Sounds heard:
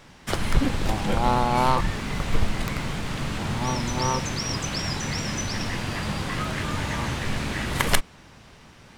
bird, fowl, wild animals, animal, livestock and farm animals and working animals